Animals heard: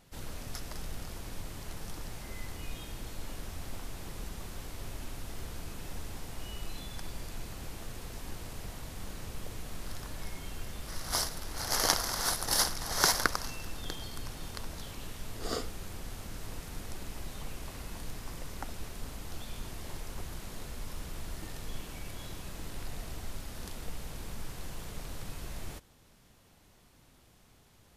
Hermit Thrush, Red-eyed Vireo